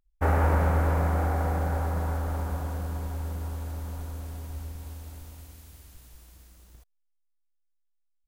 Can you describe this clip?
China End
This is a single gong hit meant to be used in conjunction with my Chinese percussion sample "China_Loop." Enjoy!
Loop, Chinese, Asia, Drums, Percussion, Eastern, China, Gong